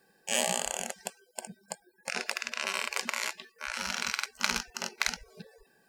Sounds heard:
squeak